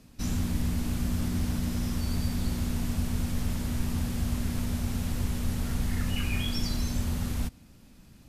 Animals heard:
Black-throated Green Warbler, Swainson's Thrush